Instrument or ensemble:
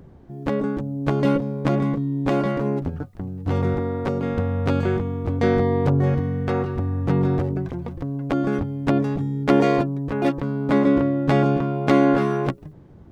acoustic guitar